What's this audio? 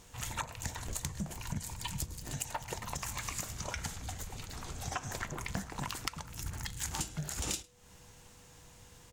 Dog Eating from Bowl
Staffordshire Bull Terrier eating minced meat from metal bowl.
Recorded with Sound Devices 722 and Sennheiser MKH20/30 in MS.
Converted to XY.